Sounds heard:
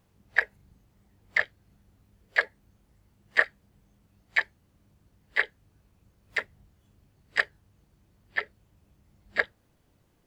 tick-tock, clock, mechanisms